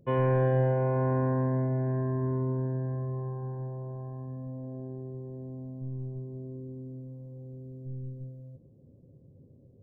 Piano, Metal Mallet Strike, Sustained, C2
Raw audio created by striking a piano string pitched at C2 with a metal mallet while the sustain pedal is depressed, allowing the sound to decay naturally.
I've uploaded this as a free sample for you to use, but do please also check out the full library I created.
An example of how you might credit is by putting this in the description/credits:
The sound was recorded using a "H1 Zoom recorder" on 8th June 2017.